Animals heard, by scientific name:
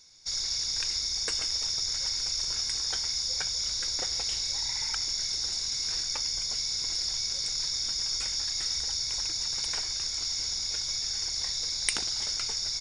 Boana albopunctata